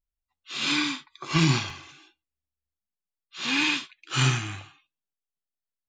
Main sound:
sigh